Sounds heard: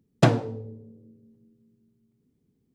drum, percussion, musical instrument, music